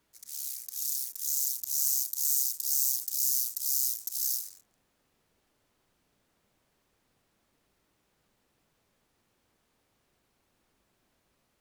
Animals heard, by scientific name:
Chorthippus mollis